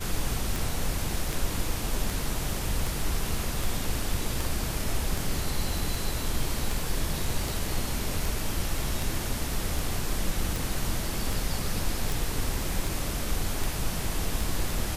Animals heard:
Winter Wren